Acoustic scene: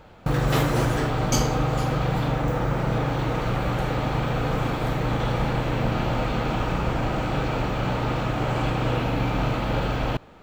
elevator